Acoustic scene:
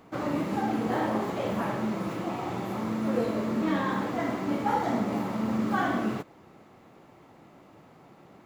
crowded indoor